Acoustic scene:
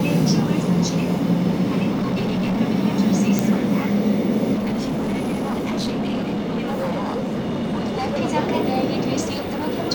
subway